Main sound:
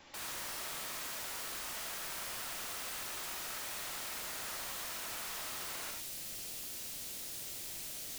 fan